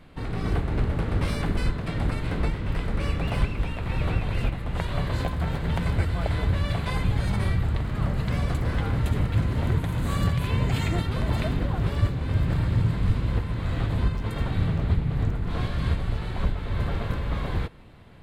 Embankment, walking across Waterloo Bridge
ambiance, background-sound, ambient, field-recording, city, soundscape, general-noise, ambience, atmosphere, london